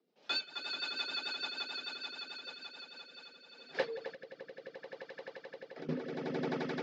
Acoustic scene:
kitchen